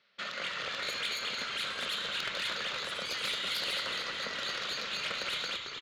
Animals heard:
Hawaii Amakihi, Hawaii Elepaio